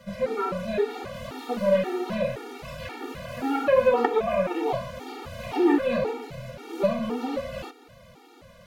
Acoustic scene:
restaurant